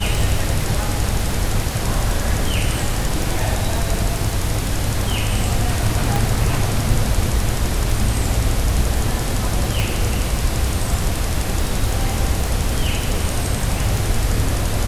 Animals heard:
unidentified bird